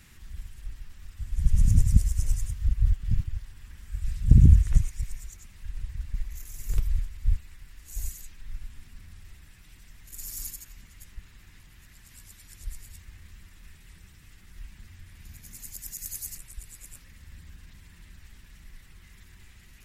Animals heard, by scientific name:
Pseudochorthippus parallelus